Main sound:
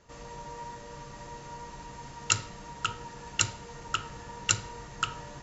valve